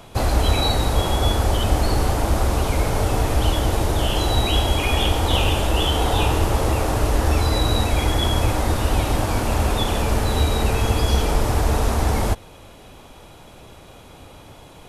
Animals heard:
Black-capped Chickadee, Scarlet Tanager